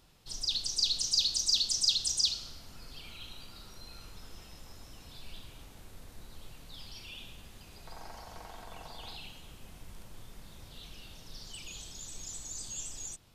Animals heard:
American Crow, Black-and-white Warbler, Hairy Woodpecker, Ovenbird, Red-eyed Vireo, Winter Wren, Yellow Warbler